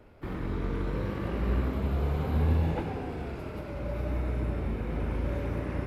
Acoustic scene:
street